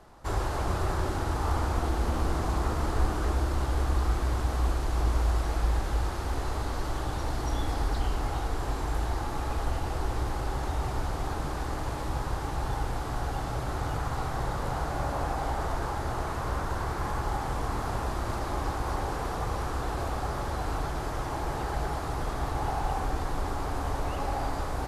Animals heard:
Song Sparrow, unidentified bird